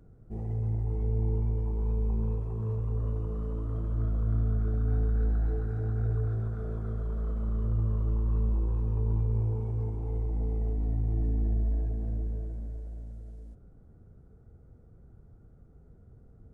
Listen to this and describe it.
relaxation music #18
Relaxation Music for multiple purposes created by using a synthesizer and recorded with Magix studio.
harp, relaxing, relaxation, meditative, simple, meditation